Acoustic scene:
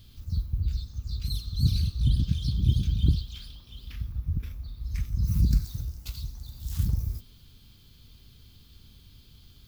park